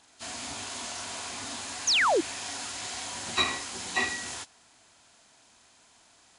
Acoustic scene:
kitchen